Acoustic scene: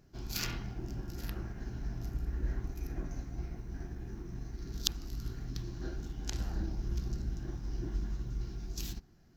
elevator